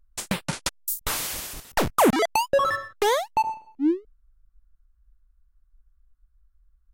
Po-33 Drum kit Arcade
(The Po-33 splits one sound file into a kit of 16 sounds. Hence why a sample pack like this is appreciated)
This one on the themes of 8bit/ arcade.
Processing was done to set : make the first kick beefier, normalized. And volume curve adjusted on a sample.
Hope you enjoy :)
8bit, samplepack, video-game, percussion, kit, arcade, chiptunes, po20, Pocket, po-20, drum, po33, po-33, Operator